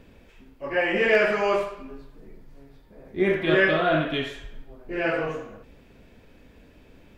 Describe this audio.
BLODIGT AT04 1